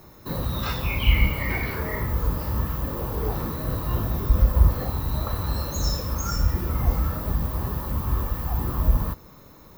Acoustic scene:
park